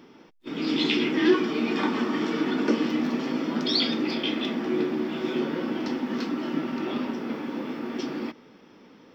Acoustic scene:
park